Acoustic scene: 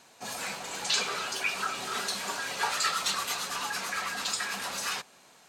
restroom